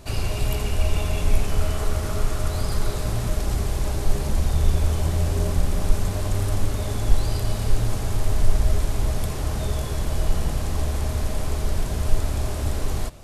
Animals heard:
Black-capped Chickadee, Eastern Phoebe, Northern Flicker, unidentified bird